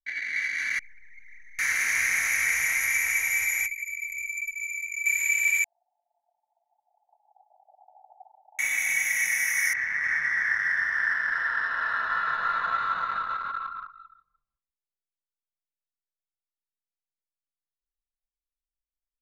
scary haunted scream voice
Just a little thing, a scream backwards and edited.
Please ask me via mail for Use.